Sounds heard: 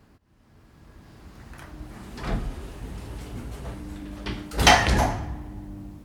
sliding door, slam, door, domestic sounds and home sounds